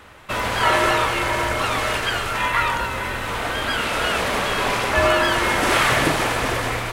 20061014.impossible.mix
seagulls, flickr, subreal, britain, seawaves, spain, mix, bells, field-recording, sevilla, ocean, birds